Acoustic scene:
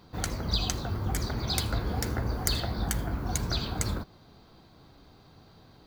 park